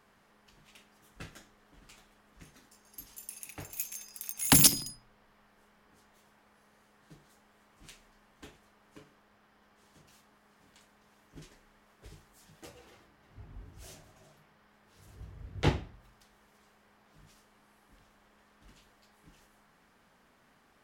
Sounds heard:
footsteps, keychain, wardrobe drawer open close